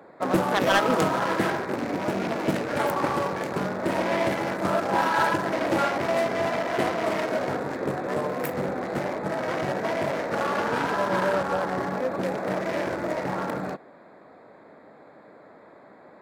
20061222.christmas.ambiance.02
street ambiance during Christmas at Tetuan St, Seville. Voices of people passing, and an amateur chorus in a street performance sings a traditional folk song